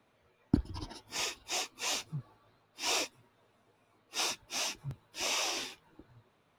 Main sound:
sniff